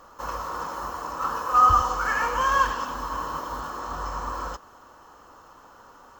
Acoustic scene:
park